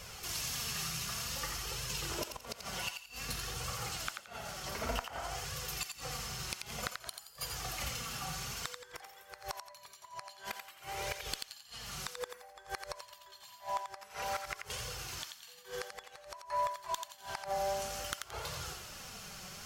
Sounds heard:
cutlery dishes, phone ringing, running water